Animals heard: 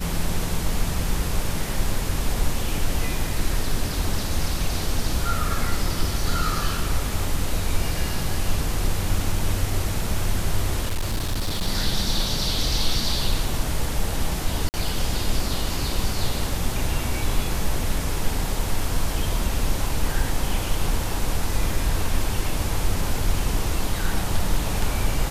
American Crow, Chestnut-sided Warbler, Ovenbird, Wood Thrush